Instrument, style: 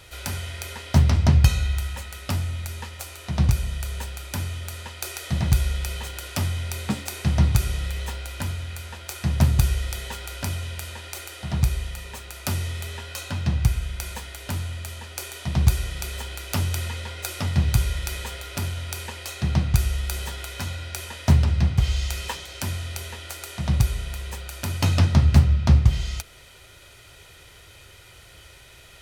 drum kit, latin